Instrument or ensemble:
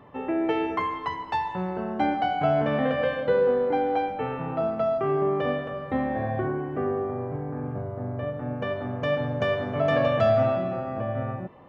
solo piano